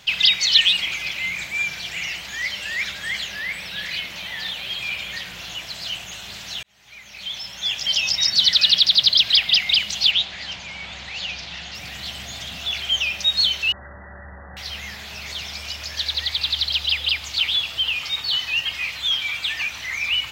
20080320.farm.ambiance.1
spring atmosphere at a farm near Carcabuey, Cordoba (S Spain). You hear lots of birds singing and motors (tractors) in background